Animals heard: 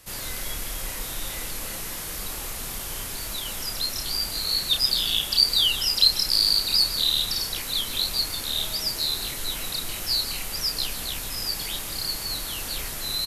Erckel's Francolin, Eurasian Skylark